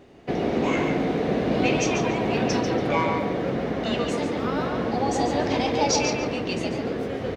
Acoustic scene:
subway